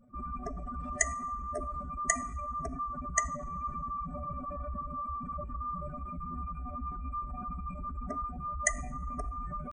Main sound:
valve